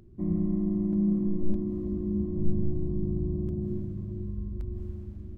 2023-01-07-dark-ambient-horror-ambience-002
creepy spooky haunted dark deep void black darkness
darkness, creepy, dark, black, spooky, void, haunted, deep